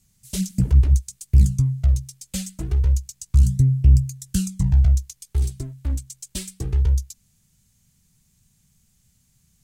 MR Phasy
Lofi recording, analog Yamaha MR10 Drum Machine raw beat. 80's classic drum machine.
Analog, Classic, Drum-Machine, Lofi, Phaser, Yamaha-MR10